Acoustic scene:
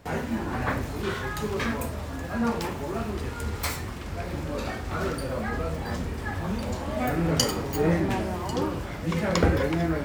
restaurant